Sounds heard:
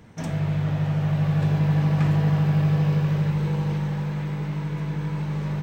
microwave